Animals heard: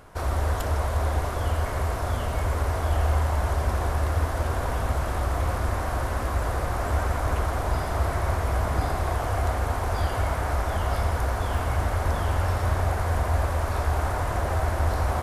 Northern Cardinal